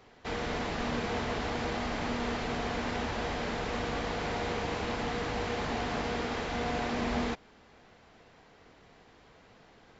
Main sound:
fan